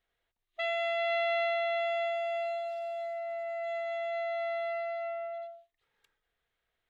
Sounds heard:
wind instrument and woodwind instrument, musical instrument, music